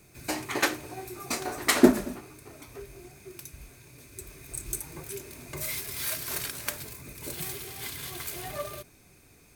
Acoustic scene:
kitchen